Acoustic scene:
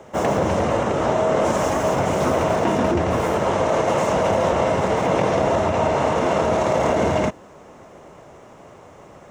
subway